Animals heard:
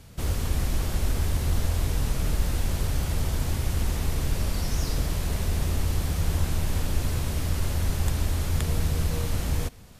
Magnolia Warbler